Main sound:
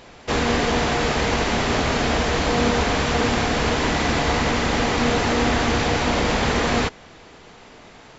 fan